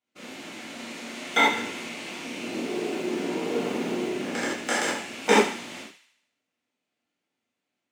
20160416 wind.gust.door.01
Gusty wind knocks at door, Audiotechnica BP4025, Shure FP24 preamp, PCM-M10 recorder. Recorded near La Macera (Valencia de Alcantara, Caceres, Spain)
knock, howling, wind, ambiance, dreary, storm, gusty, field-recording, dark, bang, sinister, nature